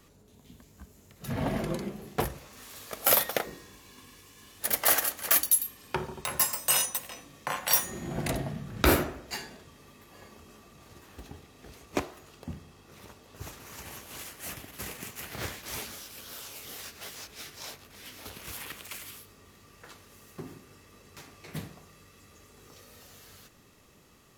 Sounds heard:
cutlery dishes, wardrobe drawer open close